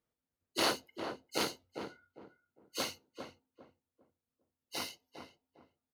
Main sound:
sniff